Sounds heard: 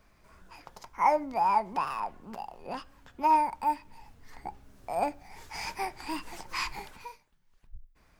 speech, human voice